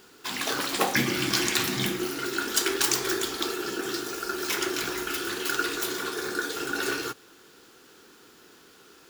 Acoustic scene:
restroom